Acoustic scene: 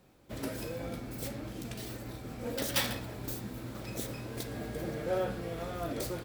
crowded indoor